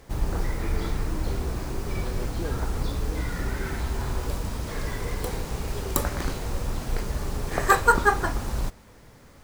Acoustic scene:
park